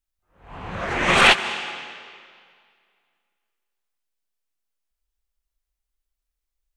Air Sweeper 1
Simple radio effects created with general sound efx and processing in Ableton Live Lite.
sound-efx, radio-imaging, sweepers